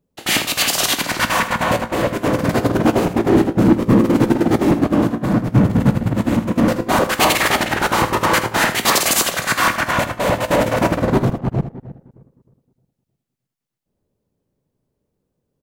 psy glitch noise
Flanger with fast delayed white noise and modulated cut off. 145 bpm
glitch, goa, lead, noise, psy, psychedelic, trance, white